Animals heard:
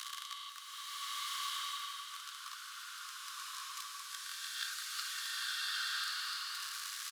Hawaiian Petrel